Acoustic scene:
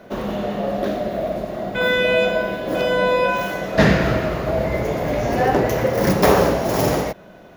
subway station